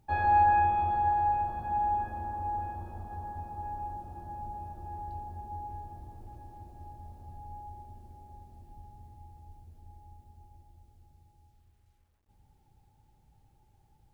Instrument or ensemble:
grand piano